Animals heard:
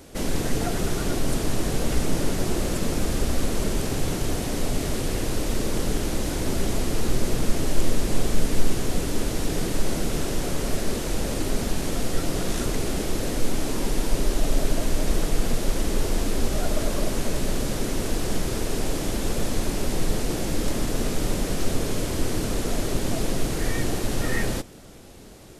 Erckel's Francolin